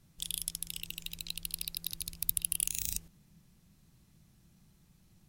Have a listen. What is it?
utility knife pitch
moving the dial of an utility knife (pitch manipulated)